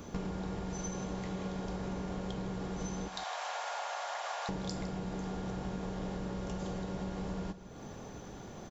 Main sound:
pump